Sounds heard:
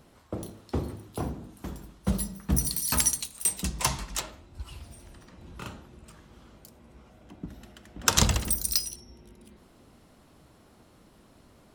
door open close, footsteps, keychain